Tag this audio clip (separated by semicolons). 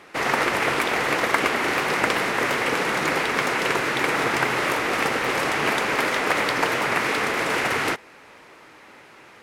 acclaim; applause; big-hand